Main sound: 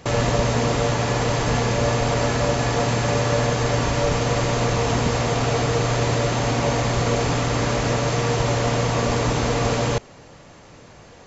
fan